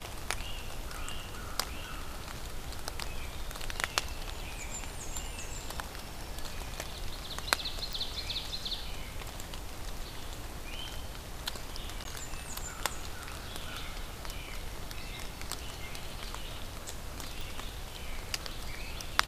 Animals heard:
American Crow, American Robin, Black-throated Green Warbler, Blackburnian Warbler, Great Crested Flycatcher, Ovenbird, Red-eyed Vireo